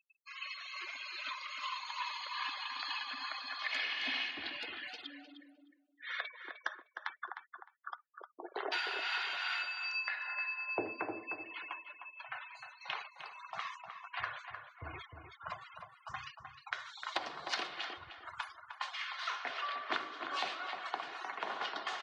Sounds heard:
bell ringing, door open close, footsteps, running water